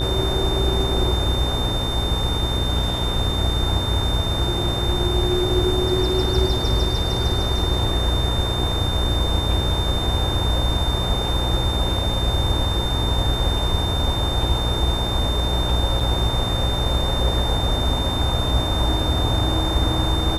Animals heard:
Swamp Sparrow